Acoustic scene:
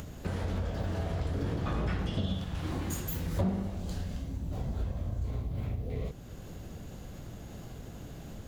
elevator